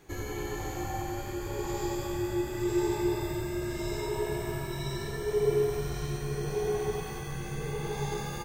This emulates the sound of accelerating to warp speed or some other crazy fast velocity. Originally a clock and pendulum, modified of course. (During playback, there is a chirping sound, but upon download, it vanishes when played.)